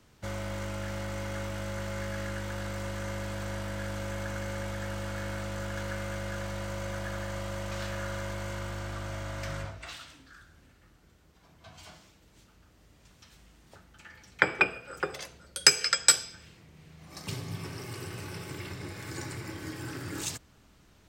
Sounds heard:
coffee machine, cutlery dishes, running water